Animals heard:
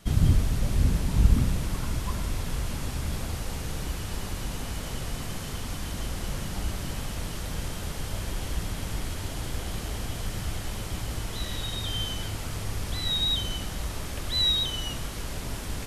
Gray Hawk